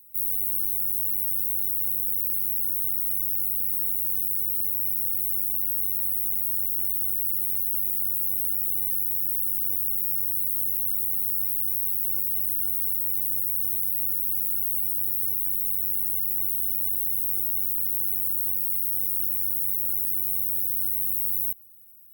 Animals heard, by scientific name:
Ruspolia nitidula